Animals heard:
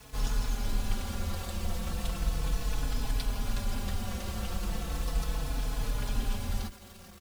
American Redstart, Black-and-white Warbler